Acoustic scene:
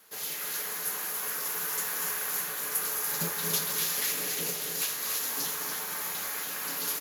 restroom